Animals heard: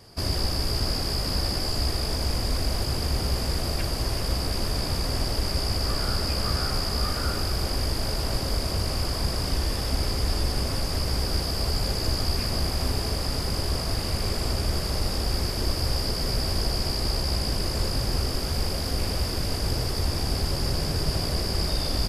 American Crow